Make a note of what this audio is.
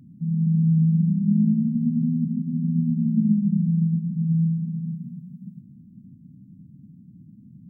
Glass beer bottle blow sounding like the background "whoo" effect in the movies Alien and Blade Runner.
MONO
Old school spot effect. Helmholtz resonance using a partially-filled (for pitch tuning) glass beer bottle. The resulting tone was sampled, bandpass filtered, pitch bent and laid over a copy of the original sample. Reverb added post-effect to push the sound back and smooth out some nasty quantizing artefacts caused by the pitch bender.
Alien, bottle-blow, effect, fx, riser, whoo